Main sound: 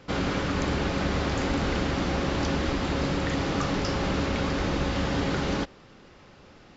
pump